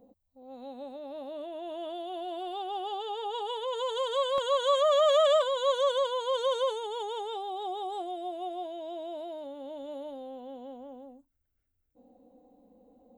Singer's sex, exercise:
female, scales